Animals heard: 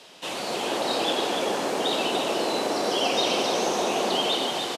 Black-throated Blue Warbler, Red-eyed Vireo